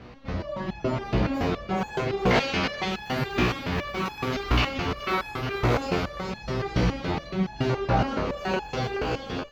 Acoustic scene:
restaurant